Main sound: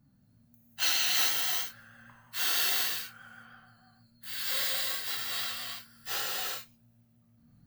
sniff